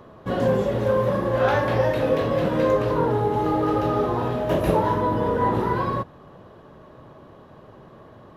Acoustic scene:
cafe